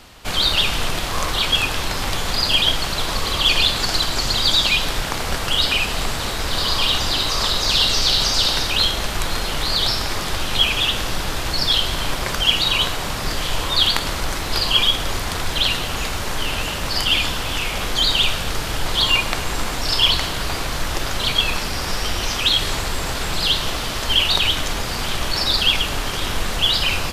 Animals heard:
Black-and-white Warbler, Black-throated Blue Warbler, Blackburnian Warbler, Common Raven, Ovenbird, Red-eyed Vireo, Scarlet Tanager